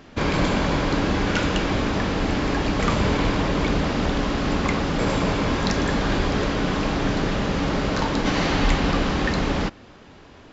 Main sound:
pump